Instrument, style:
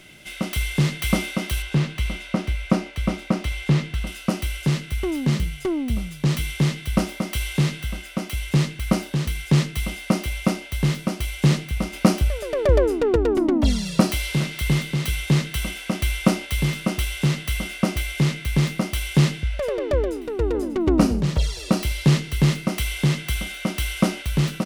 drum kit, afrocuban